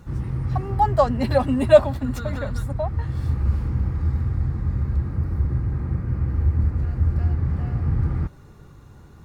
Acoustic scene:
car